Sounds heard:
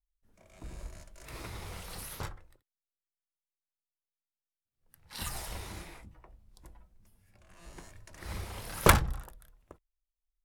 sliding door, door, domestic sounds and home sounds